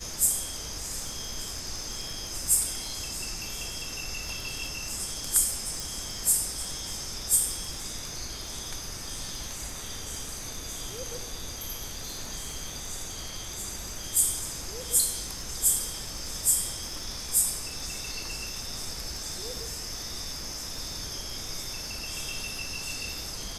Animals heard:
Amazonian Motmot